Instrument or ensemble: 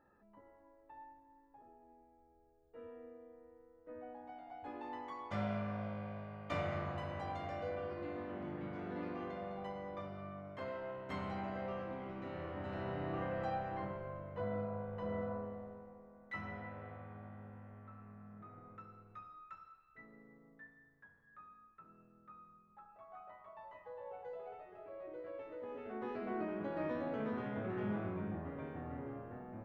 solo piano